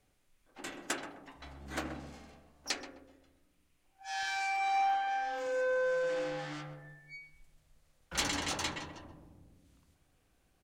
Large metal sheet and ornamental metalwork gate to village cemetery opened and shut, creaking on it's hinges. Recorded around midnight to avoid bird and insect calls - despite this precaution there were birds calling in the distance. On arrival I saw there was a house adjacent to cemetery. Fearful of waking the non-dead I didnt hang around for more than two bad takes. I've added this not so impressive recording to give a taste of what I hope to record of this wonderfully vocal gate in the future.